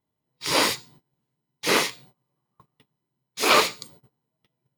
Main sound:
sniff